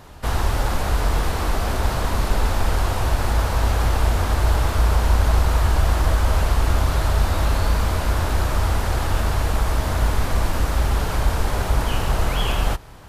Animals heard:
Eastern Wood pewee, Scarlet Tanager